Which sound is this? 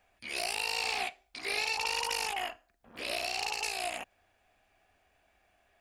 Zombie - subject C - zombie brat - crying.
Alien, Creature, Cry, Design, Fi, Fiction, Fiend, Ghoul, Horror, Monster, Sci, Science, Sci-Fi, Sound, Vocal, Voice, Zombie